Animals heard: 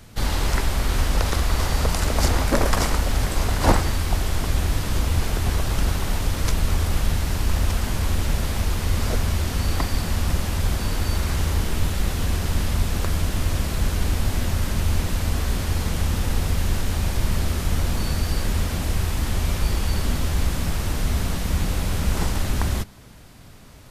Black-throated Green Warbler